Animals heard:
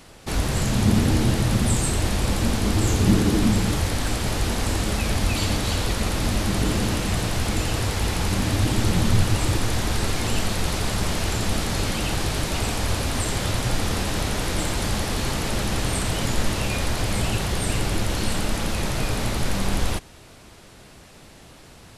American Robin, Tufted Titmouse